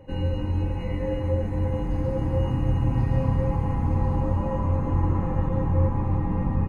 various samples played in octaves lower, and many effects.
space, artificial, atmosphere, ambient, multisample, experimental, drone, evolving, dark